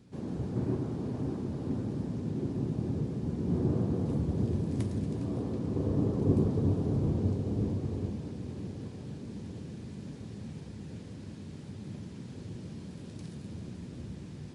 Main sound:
thunder